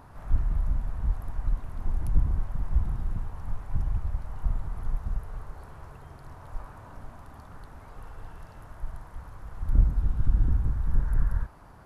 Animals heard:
Red-winged Blackbird